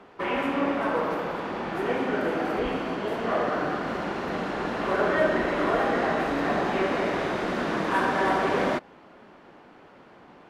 megafonia message while a train is arriving at the subway station.